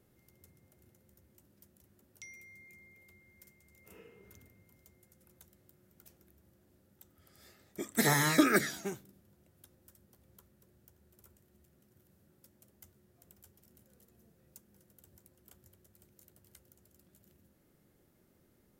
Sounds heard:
keyboard typing, phone ringing